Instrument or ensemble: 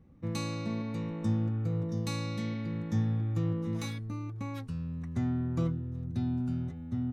acoustic guitar